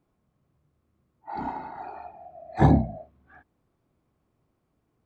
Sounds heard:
growling, animal